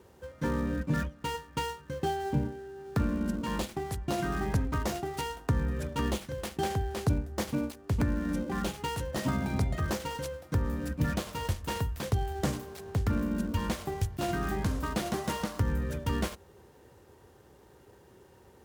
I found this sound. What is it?
Can be used as Background music for Radio program or any other media program (dynamic) presentation.
Jazz, R, B, RapMix